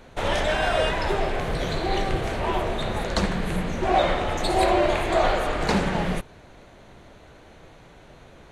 Ambi - Student basketball games Texas-Texas State i stadium Austi - Commercial, bad plays Herbie Hancock, game - binaural stereo recording DPA4060 NAGRA SD - 2011 12 10
DPA, 4060, stadium, Frank, Ambi, basketball, ambiance, NAGRA-SD, binaural, public, Austin, Erwin, Center